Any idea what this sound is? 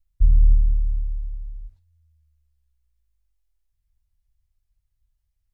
kik4a-dry
drum, experimental, hits, idm, kit, noise, samples, sounds, techno